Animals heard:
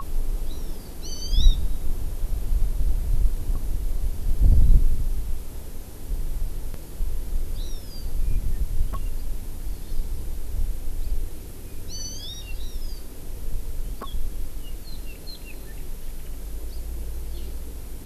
Hawaii Amakihi